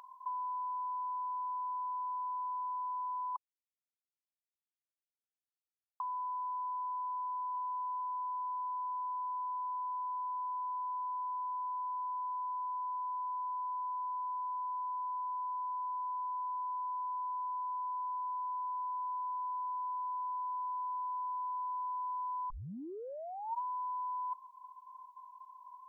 1kHz @ -18dBFS 30 Second
a 1000Hz -18dBFS 30 second line up tone
UK
HZ, LINE, UK, UP, 30, SECOND, K, TONE, 1